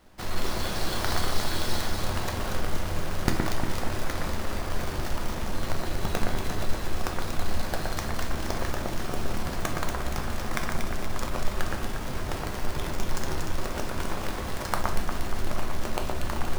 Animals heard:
Ovenbird, Winter Wren